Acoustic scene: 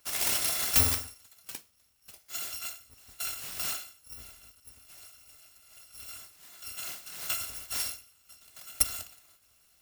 restroom